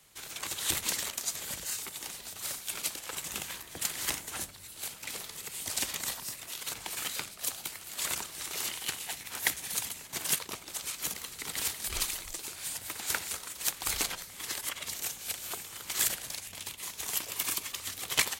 FXSaSc Moving Soft Plants Leaves Close ASMR 1
Moving Soft Plants Leaves Close ASMR 1
Recorded with Zoom H6, XY